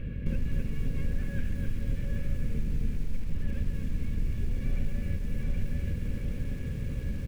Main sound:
mosquito